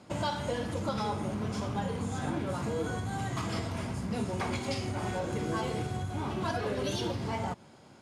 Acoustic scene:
restaurant